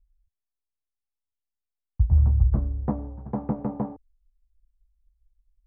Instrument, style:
drum kit, funk